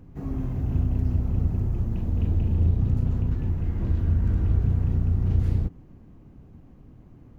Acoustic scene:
bus